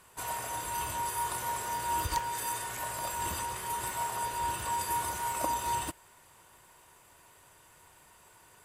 This is a recording of a Tibetian singing bowl being rubbed with a wooden rod until it starts ringing.